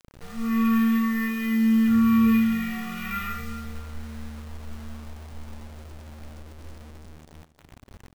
Corto Grave
bohemia glass glasses wine flute violin jangle tinkle clank cling clang clink chink ring